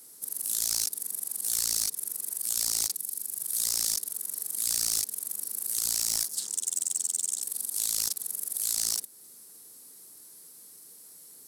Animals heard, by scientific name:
Chorthippus albomarginatus